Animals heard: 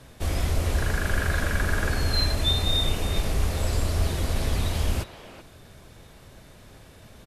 Black-capped Chickadee, unidentified bird